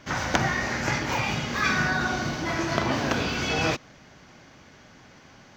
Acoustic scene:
crowded indoor